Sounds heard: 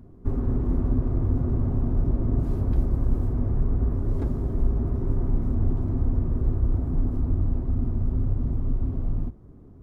motor vehicle (road), vehicle